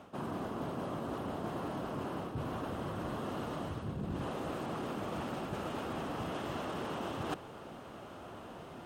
Waves Newport Beach CA 5 20 17-mc
Waves at Newport Beach, CA at night.
Newport, Waves